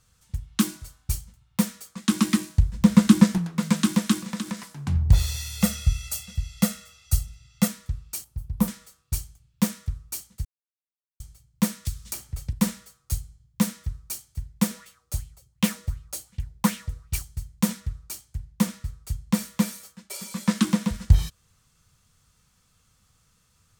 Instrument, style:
drum kit, rock